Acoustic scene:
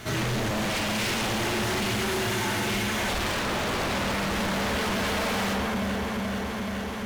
restroom